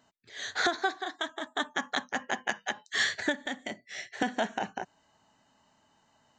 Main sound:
laughter